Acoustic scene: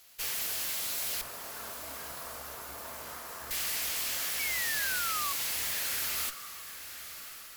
restroom